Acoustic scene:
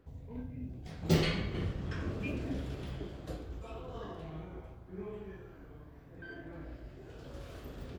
elevator